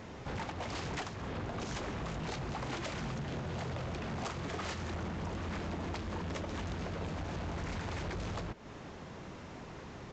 Parked Gondolas - Venice, Italy
Splashing sound of parked public gondolas on Grand Canal next to Punta della Dogana.
boat, field-recording, gondola, splash, venice, water